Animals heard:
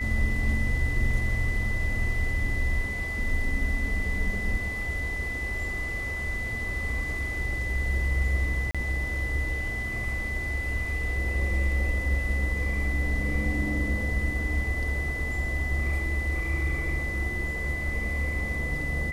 Great Crested Flycatcher